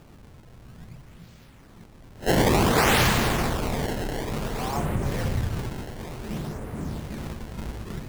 scary thunder and lightning
Recorded using a Zoom r 16 and a Shure Sm 81 mic, The only problem with the sample is me saying Baap Re(which means O My God) at the end, which fortunately can be edited out, The Sample can also pass as a GunShot :)